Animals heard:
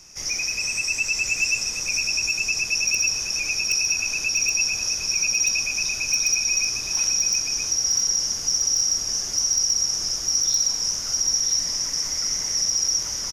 Thrush-like Wren